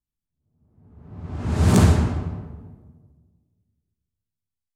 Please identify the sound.
Couch Hit
once again i placed some microphones in my studio and recorded a hit on my couch. Useful for impacts of any kind